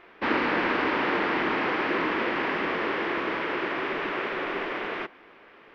depths-of-hell
demons, ambience, hell, horror, ambiant, god, evil, angel, ambient, lucifer, demon, realm, ambiance, heaven, soundscape, spiritual, angelic, devil, spirit, satan